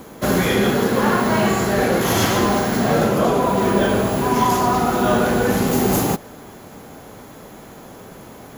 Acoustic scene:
cafe